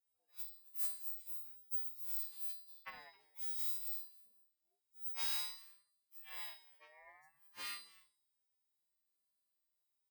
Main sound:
sneeze